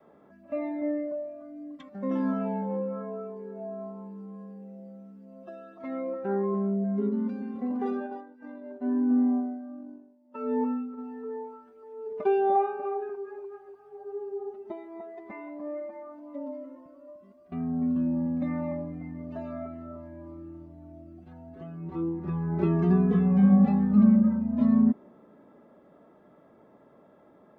Darck Water
This is improvisation guitar song, whith using delay and Guitar Rig effect "Water" slow and atmosphere music